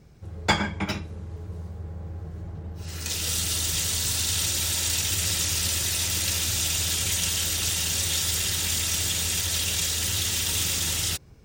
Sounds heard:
cutlery dishes, running water